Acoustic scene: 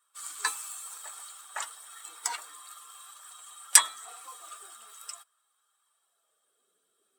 kitchen